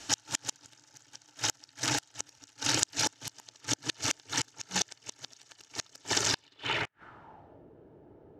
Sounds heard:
water tap and faucet, liquid, domestic sounds and home sounds